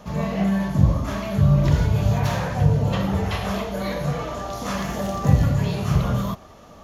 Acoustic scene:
cafe